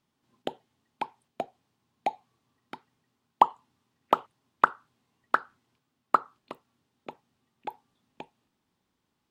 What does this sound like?
A bunch of vocally produced pops and bubble sounds I made for objects in a short animation project.
Recorded in Audacity using the stock mic in a 2010 MacBook Pro.